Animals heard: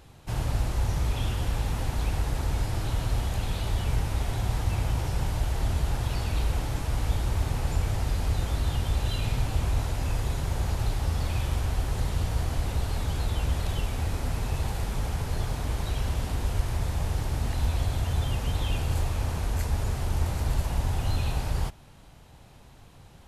Red-eyed Vireo, Veery